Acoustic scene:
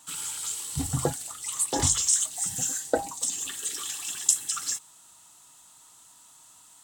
kitchen